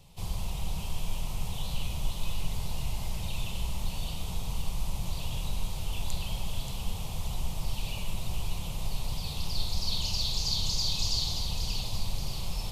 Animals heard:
Black-throated Green Warbler, Ovenbird, Red-eyed Vireo